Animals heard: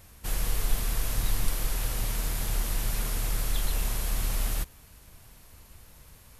Eurasian Skylark, Hawaii Amakihi